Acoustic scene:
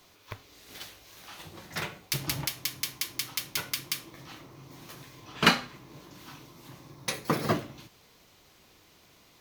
kitchen